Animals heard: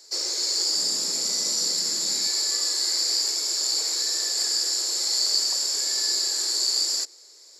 Hauxwell's Thrush, Long-billed Woodcreeper, unidentified bird